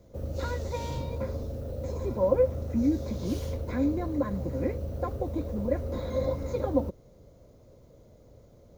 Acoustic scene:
car